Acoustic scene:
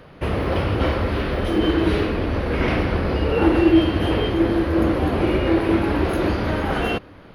subway station